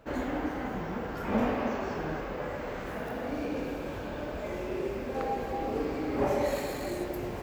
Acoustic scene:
subway station